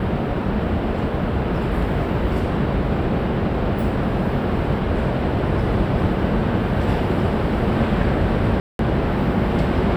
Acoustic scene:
subway station